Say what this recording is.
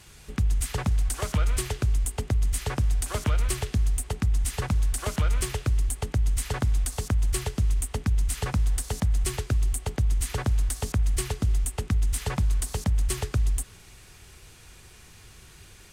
Loop in progression - Dance music.